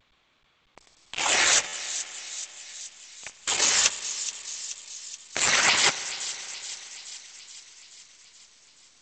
A paper is teared apart.